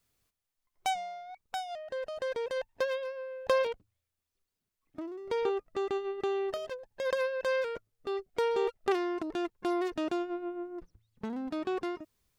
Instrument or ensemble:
acoustic guitar